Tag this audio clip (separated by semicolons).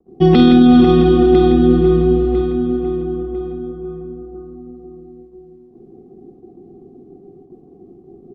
ambient; chord; guitar